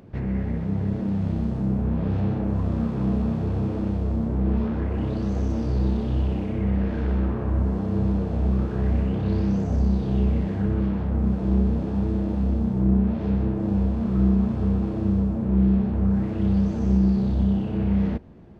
Alien UFO Spaceship Cruising Sound Effect.
Hope this helps you out in your journey of video making.
Download full pack at: